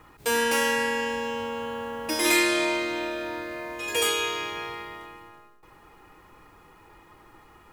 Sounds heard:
harp, musical instrument, music